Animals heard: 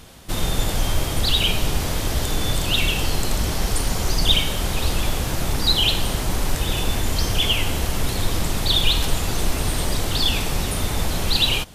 Black-capped Chickadee, Eastern Chipmunk, Red-eyed Vireo